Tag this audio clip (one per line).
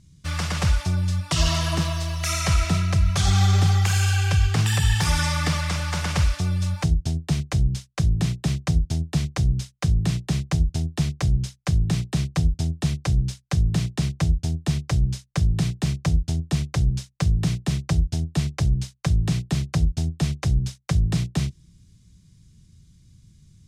120
Acoustic
Backing
Bass
BPM
Drums
Electro
Free
Guitar
Loops
Music
Rhythm
Rock
Synthesizer